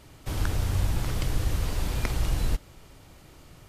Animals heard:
Hermit Thrush